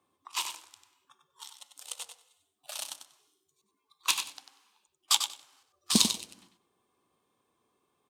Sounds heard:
chewing and mastication